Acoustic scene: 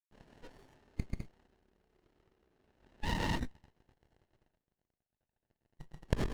street